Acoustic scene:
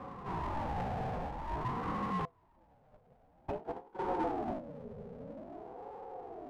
kitchen